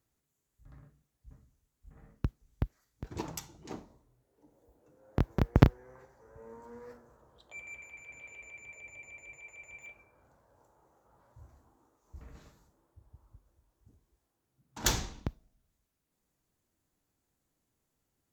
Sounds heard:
bell ringing, door open close, footsteps